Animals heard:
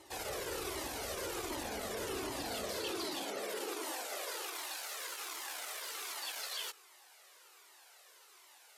Ovenbird